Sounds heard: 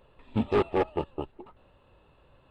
laughter, human voice